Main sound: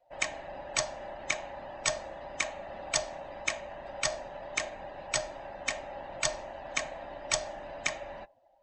valve